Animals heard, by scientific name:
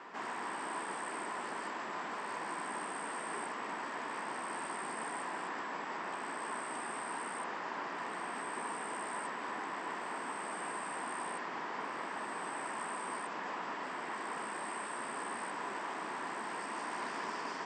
Pteronemobius heydenii